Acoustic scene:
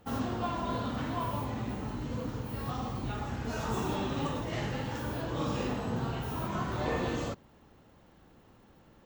crowded indoor